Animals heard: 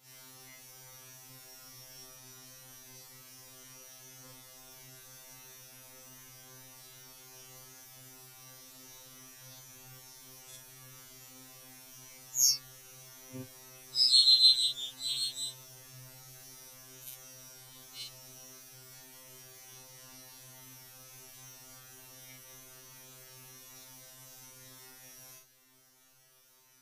Wood Sandpiper